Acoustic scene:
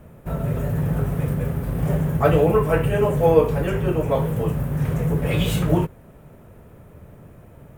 restaurant